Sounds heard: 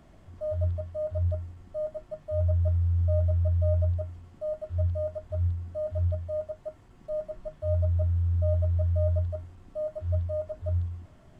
telephone, alarm